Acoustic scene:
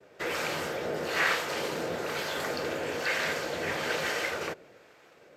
restroom